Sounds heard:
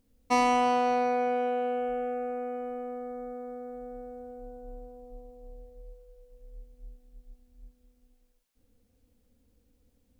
keyboard (musical), musical instrument, music